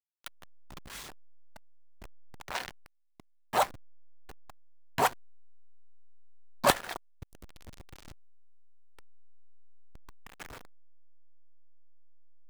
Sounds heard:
fire